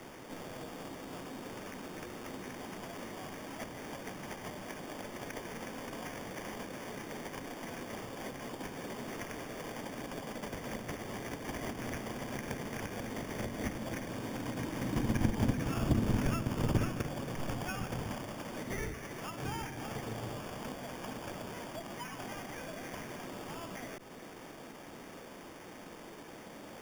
JBF Buggy Race 1 (with crowd)
A buggy approaches and departs with a small encouraging crowd.